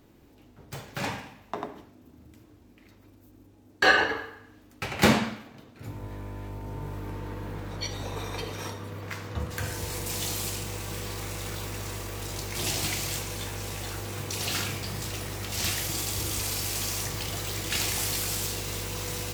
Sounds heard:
cutlery dishes, microwave, running water